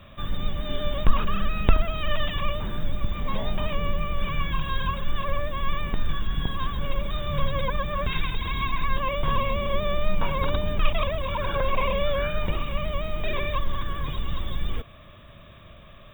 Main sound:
mosquito